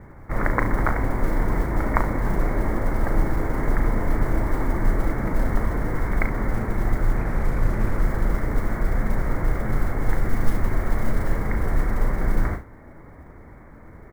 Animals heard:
Black-throated Green Warbler